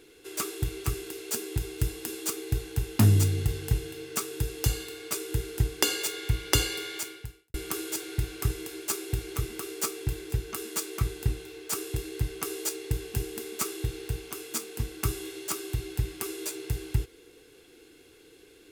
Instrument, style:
drum kit, latin